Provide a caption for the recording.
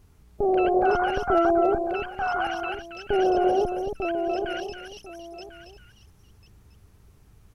An Electribe EA1 playing some notes through a Nord Modular and other effects.
nord, noise, glitch, digital, synth, modular, electribe